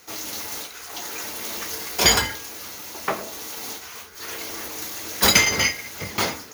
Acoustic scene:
kitchen